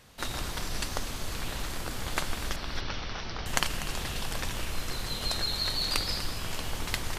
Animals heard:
Black-throated Blue Warbler, Yellow-rumped Warbler